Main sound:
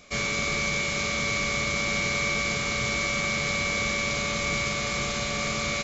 pump